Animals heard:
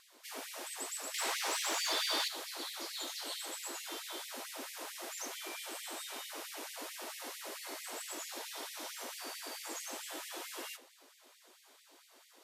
Black-capped Chickadee, Black-throated Green Warbler, Ovenbird